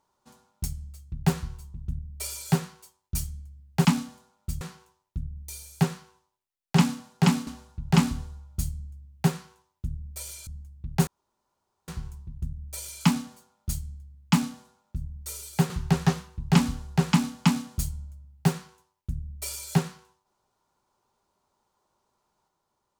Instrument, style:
drum kit, funk